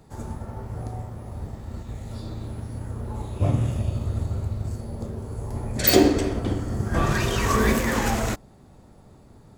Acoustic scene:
elevator